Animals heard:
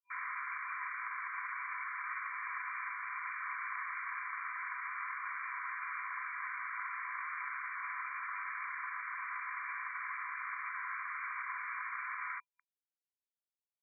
Brown Creeper